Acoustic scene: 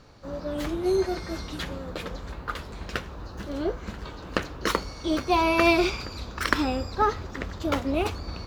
park